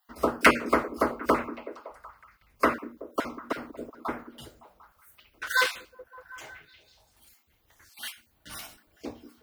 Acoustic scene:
kitchen